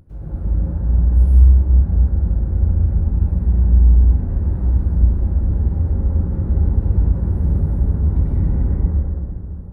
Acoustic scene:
car